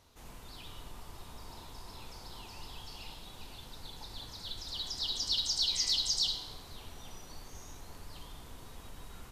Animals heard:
Black-throated Green Warbler, Ovenbird, Red-eyed Vireo, Scarlet Tanager, White-throated Sparrow